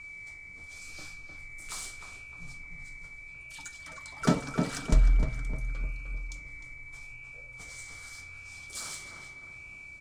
tlf-water scoops 01
Scooping water with a metal can